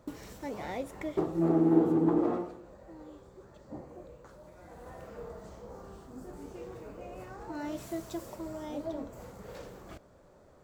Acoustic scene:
cafe